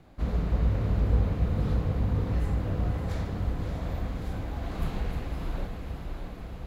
...down at the tubestation at midnight...and the usual drunk youngsters plus some spooky sound from the elevator.Soundman OKM Binaural microphones into Sharp MD-DR470H minidisc recorder.